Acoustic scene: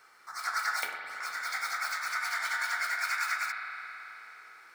restroom